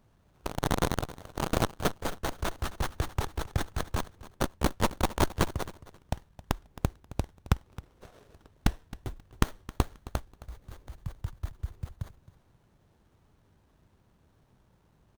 Sound for tear apart the clothes
apart, broke, clothes, field, record, recording, scratch, tear, vetement